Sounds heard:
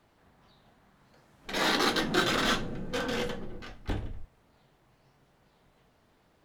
sliding door, door, domestic sounds and home sounds